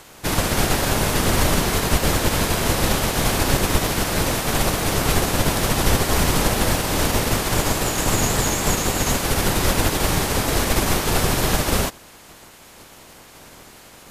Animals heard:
Black-and-white Warbler